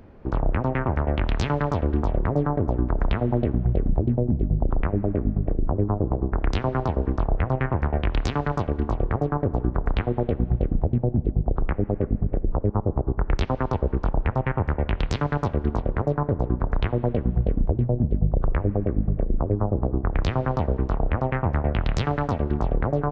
Trance Lead 140-bpm
lead, bpm, sound, 140, trance